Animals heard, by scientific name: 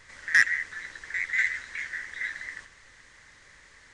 Boana bischoffi